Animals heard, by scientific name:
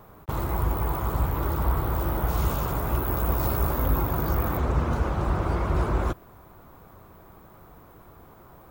Roeseliana roeselii